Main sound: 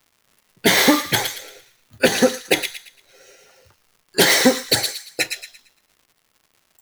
cough